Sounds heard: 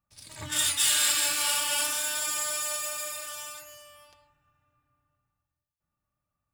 screech